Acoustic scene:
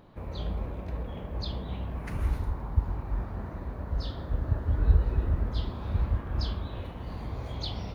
residential area